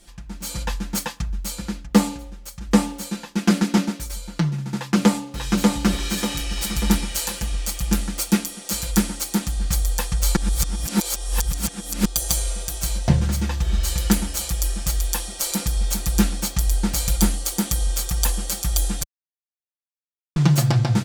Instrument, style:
drum kit, jazz